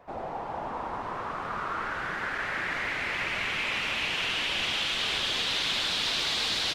A bunch of various filtersweeps I created in Adobe Audition by generating whitenoise and using the filtersweep plugin. Useful for creating build-ups.
build-up, filter, filtersweep, noise, sweep, white, whitenoise